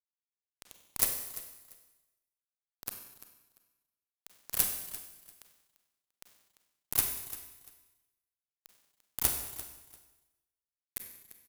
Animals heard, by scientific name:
Parasteropleurus perezii